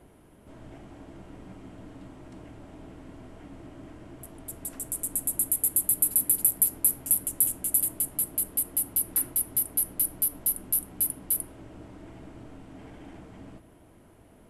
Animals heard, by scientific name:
Isophya rectipennis